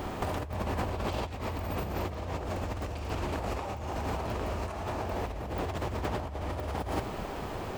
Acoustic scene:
subway station